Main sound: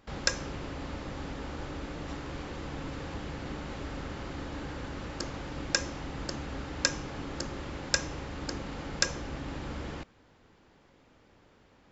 valve